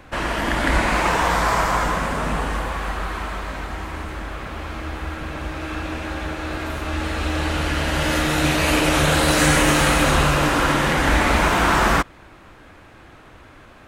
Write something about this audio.
SoundScape0720night
This sound is recorded at the road of Fukuoka in Japan. The sound of the car, motorcycle, bicycle and so on are included.
car, bicycle, field-recording, road, motorcycle